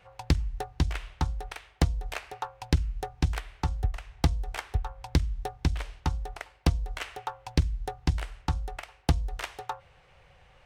Savanna stomp groove
Based on the drum samples from GHANA drums this loop is suitable for hiphop and RnB beats. 32 bars long, almost 1:30 in length. The drums used beside the above mentioned is a clap created with the Stompbud VSTI, and a kick made with the Korg M1 VSTI.
Here is the track from which I derived this loop:
groove, culture, swing, loop, drums, ethnic, acoustic, africa, hiphop, clap, music, drum